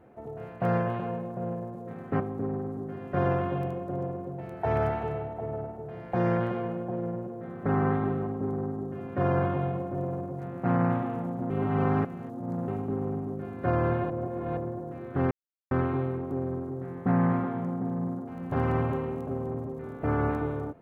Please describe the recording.
Korg Minilogue with vinyl distortion and grain delay
boc, melancholy, synth, boards, rythmic, loop, korg, analog